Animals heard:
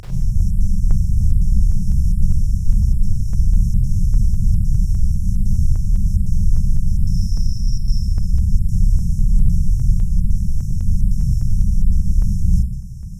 American Crow, Black-throated Green Warbler, Dark-eyed Junco, Pine Warbler